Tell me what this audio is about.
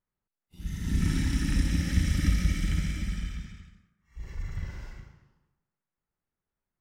Deep Monster Growl
Multiple layers of downpitched vocals, recorded via Rode NT2A -> Focusrite Liquid Saffire 56.
Editing and Mixing in Ableton Live 9.
beast, creature, deep, demon, growl, growling, monster, roar, scary, snarl, sub